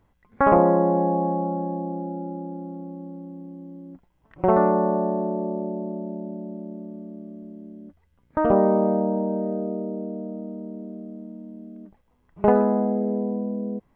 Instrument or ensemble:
electric guitar